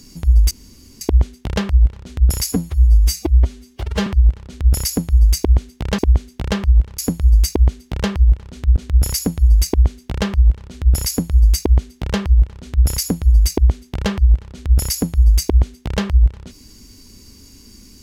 shot sound 1-Audio
ambient, effect, minimal, musical, sound, sound-design, tech